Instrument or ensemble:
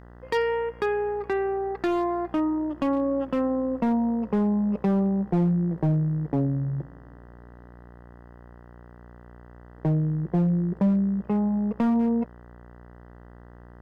electric guitar